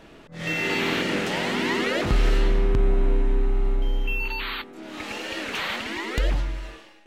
Futuristic Threat
Strings, futuristic sound effects. Haunting, threatening, spooky.